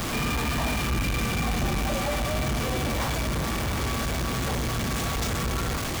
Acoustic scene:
subway station